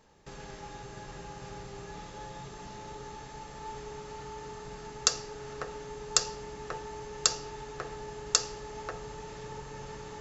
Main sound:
valve